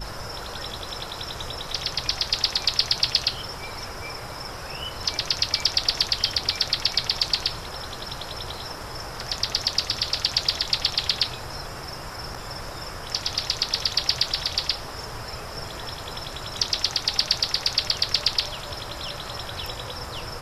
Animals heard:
Black-backed Puffback